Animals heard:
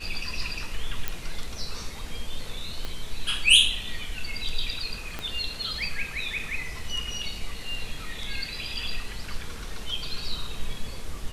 Apapane